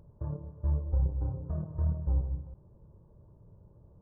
PLASMA 105bpm
plasma, sample, dark, electronic, 105bpm, flstudio